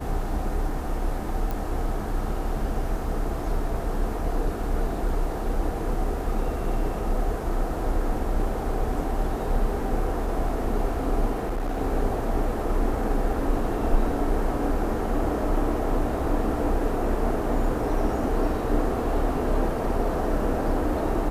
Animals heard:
Brown Creeper, Red-winged Blackbird